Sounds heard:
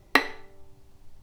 bowed string instrument, musical instrument, music